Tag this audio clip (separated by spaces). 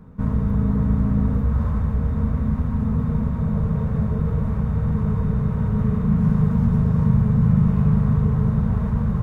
campground airy haunting ambience shit wood outhouse receptacle